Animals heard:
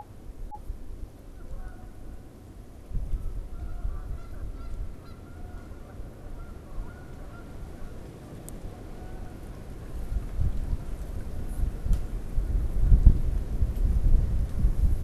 Canada Goose